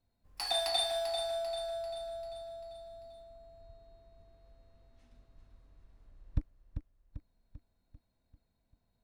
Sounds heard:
doorbell, door, domestic sounds and home sounds, alarm